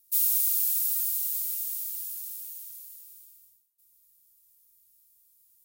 Vermona Hi Hat 6
From the Hi Hat Channel of the Vermona DRM 1 Analog Drum Synthesizer